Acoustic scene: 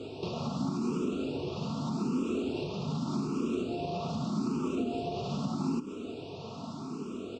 subway